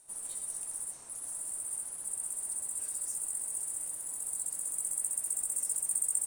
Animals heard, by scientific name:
Tettigonia viridissima